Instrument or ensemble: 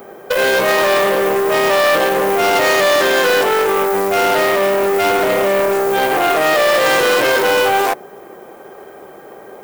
wind octet